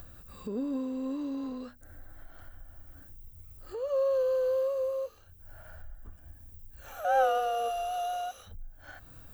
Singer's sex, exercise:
female, long tones